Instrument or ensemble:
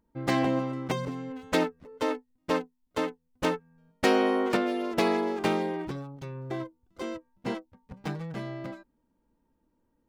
acoustic guitar